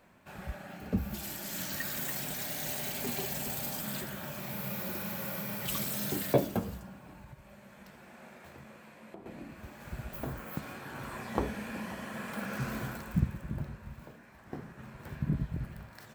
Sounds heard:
cutlery dishes, footsteps, running water